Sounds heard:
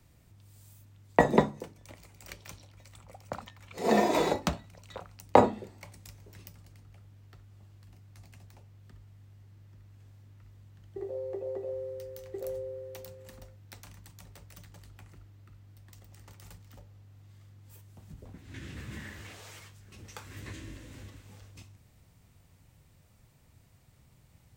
cutlery dishes, keyboard typing, phone ringing